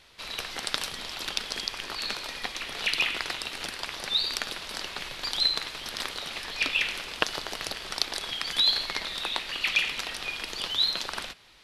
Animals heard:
Iiwi, Omao